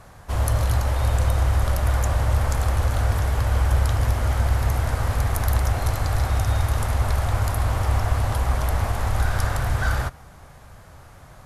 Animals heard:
American Crow, Black-capped Chickadee